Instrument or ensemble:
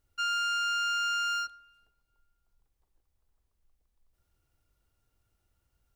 accordion